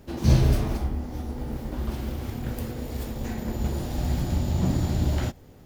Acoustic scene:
elevator